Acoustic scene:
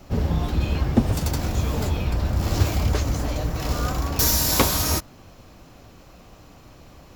bus